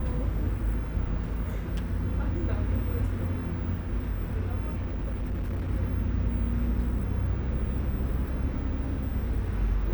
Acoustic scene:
bus